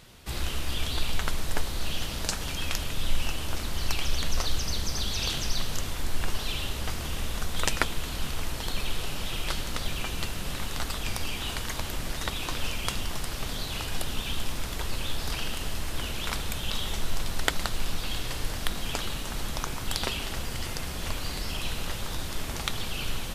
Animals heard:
Ovenbird, Red-eyed Vireo